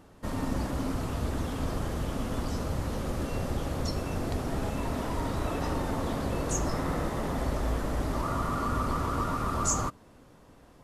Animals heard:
Rufous-capped Warbler